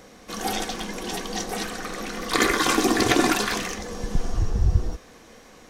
Content warning
this is a short clip of me peeing